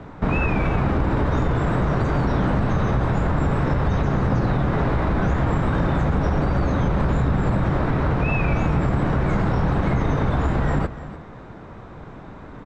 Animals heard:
Golden-faced Tyrannulet, Steely-vented Hummingbird